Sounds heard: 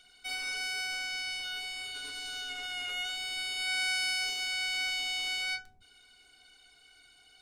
bowed string instrument, musical instrument, music